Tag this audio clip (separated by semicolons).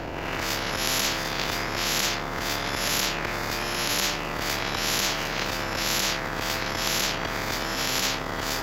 upbeat; funky; loop; groovy; happy